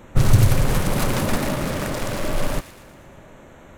The Great Song of Summer Rain - STEREO
The whole "song" of a great summer thunder-storm. Extrem stereo of two microphones 2 metres appart.
Thunder, urban-recording, nature, Wind, Rain, outdoor, field-recording